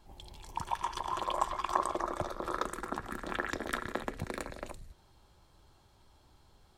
kettle pour into cup 001
Boiling water being poured into a mug.